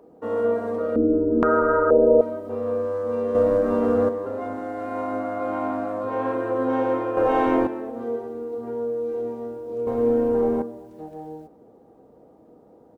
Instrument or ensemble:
wind octet